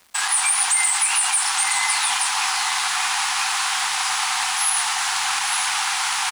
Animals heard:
Chestnut-capped Brushfinch, Yellow-backed Oriole